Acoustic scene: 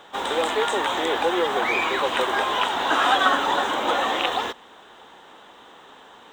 park